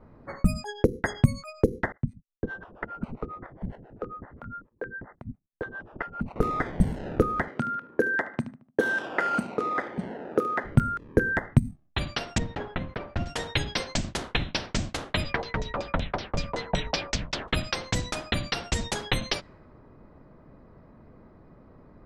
electronic loop chiptune background game